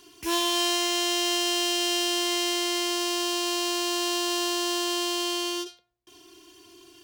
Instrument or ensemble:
harmonica-hohner-special